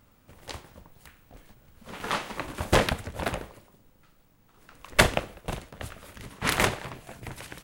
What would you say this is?
opening a plastic bag. several movements and speeds.
Recorded using Zoom H4N
plastic, opening, bag, a, household